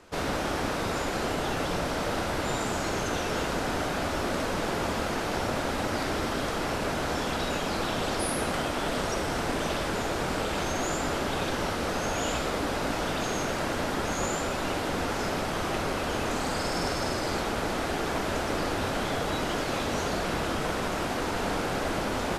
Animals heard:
Buff-throated Saltator, Olivaceous Woodcreeper